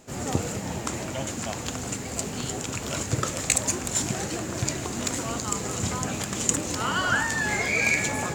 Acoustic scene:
park